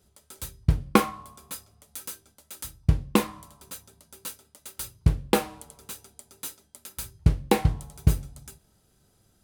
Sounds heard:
drum, drum kit, percussion, musical instrument, music